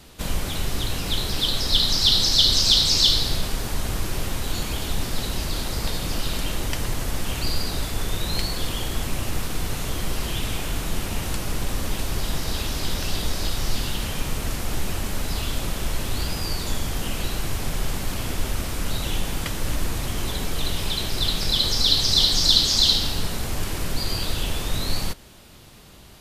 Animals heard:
Eastern Wood pewee, Ovenbird, Red-eyed Vireo